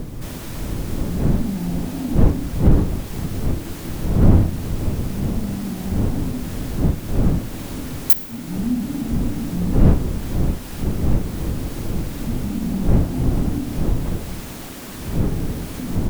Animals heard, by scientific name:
Odontura aspericauda